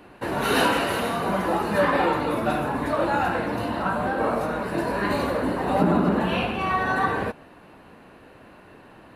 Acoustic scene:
cafe